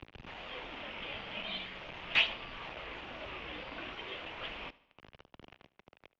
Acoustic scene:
bus